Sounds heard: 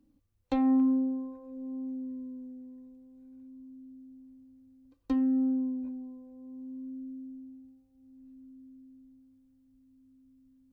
bowed string instrument, musical instrument, music